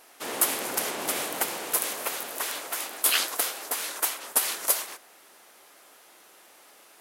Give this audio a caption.
Beach, Pebble: Walk, Jog
Walking on a pebble beach, various pace speeds.
Stereo XY-coincident pair @ 44k1Hz.